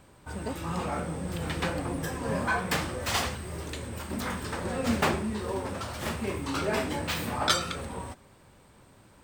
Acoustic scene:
restaurant